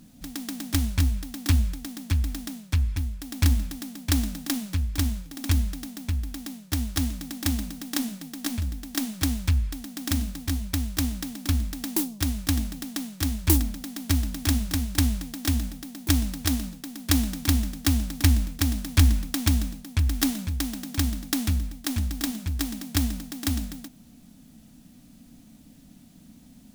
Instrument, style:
drum kit, jazz